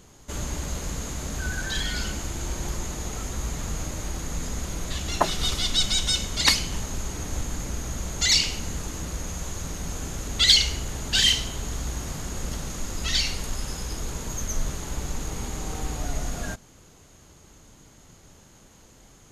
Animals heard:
Crimson-fronted Parakeet, Long-tailed Manakin